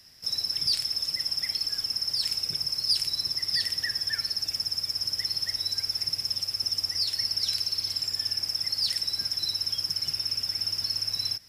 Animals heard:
White Helmetshrike